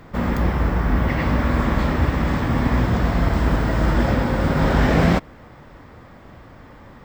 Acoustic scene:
residential area